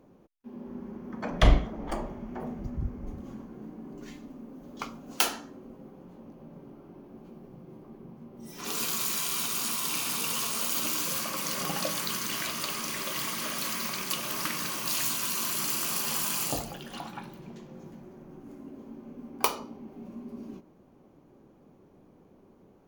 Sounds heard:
door open close, footsteps, light switch, running water